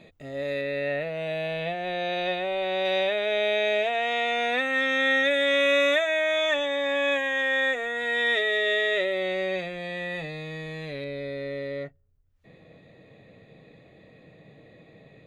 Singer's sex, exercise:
male, scales